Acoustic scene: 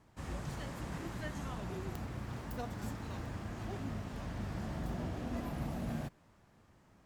street